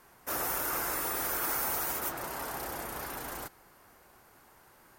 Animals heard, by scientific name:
Dimissalna dimissa